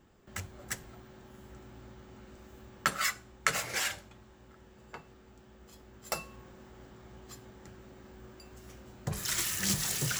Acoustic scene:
kitchen